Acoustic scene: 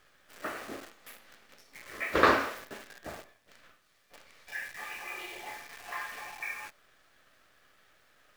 restroom